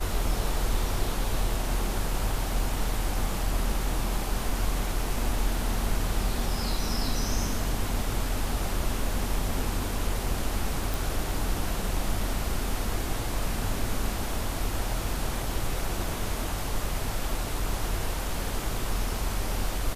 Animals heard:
Black-throated Blue Warbler, Ovenbird